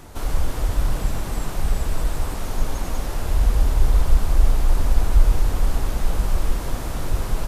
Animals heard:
Golden-crowned Kinglet